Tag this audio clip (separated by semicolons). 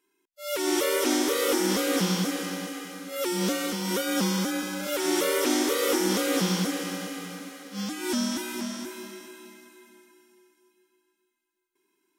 pad; synth